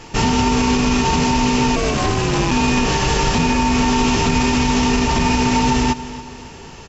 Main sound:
slide rail